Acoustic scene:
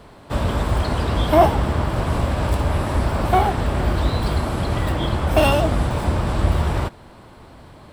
park